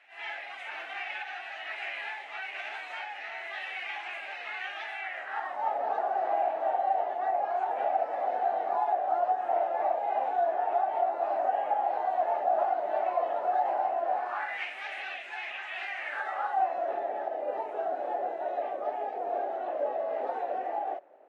MVI 5950 PH Sabong
Recording of sabongan (place wher rooster fights take place in Philippines).
Here, you can hear men shouting to bet on their favourite rooster just before the fight will start.
Please note that this audio file is extracted from a video kindly recorded in February 2018 by Dominique LUCE, who is a photographer.
Fade in/out applied in Audacity.
men, field-recording, betting, bets, rooster-fight, ambience, sabong, voices, shouting, sabongan, Philippines